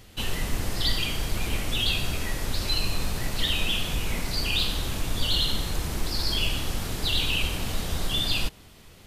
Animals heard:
Red-eyed Vireo